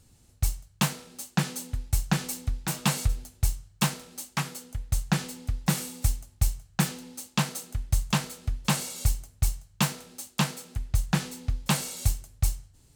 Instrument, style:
drum kit, funk